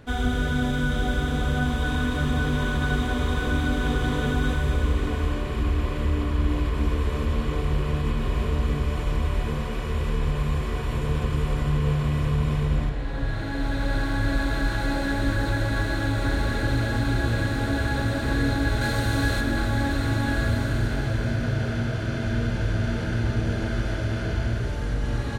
Dark Sahara - Dark Thriller Sci-fi Myst Horror Fantasy Atmo Mood Cinematic